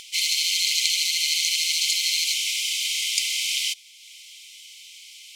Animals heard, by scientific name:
Poecilimon ebneri